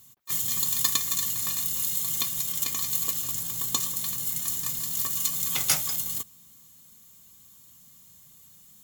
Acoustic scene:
kitchen